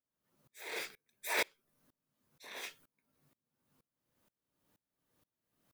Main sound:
sniff